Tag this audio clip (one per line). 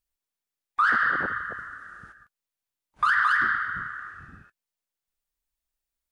car
sound
Lock